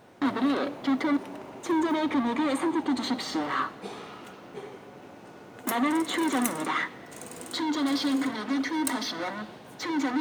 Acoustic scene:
subway station